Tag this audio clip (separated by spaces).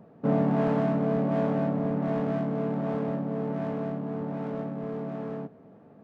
ambient atmosphere digital sound-design synthesizer